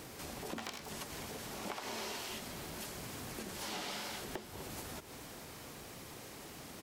wood 02b socks shuffle
Shuffling on a wooden floor: socks. Recorded with a ZOOM H2 in a basement of a house: a large wooden table placed on a carpet over concrete. Normalized with Audacity.